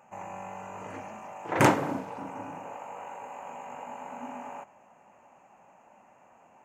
old fridge
old and noisy fridge, recorded with ECM MS907 mic and MD-NZ710 MD
fridge, household